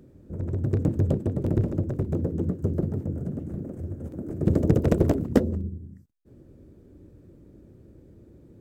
Thunder Drum
This is tupperware (beliebecuyy with an Oem stretchy rubber top cover that seals them water/air tight, So I enjoyed the tone & recorded this. Hope Everyone diggs it!
attack, Drums, tribalDrums, War, WarDrum